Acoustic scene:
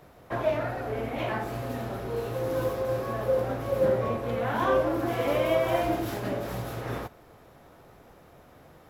cafe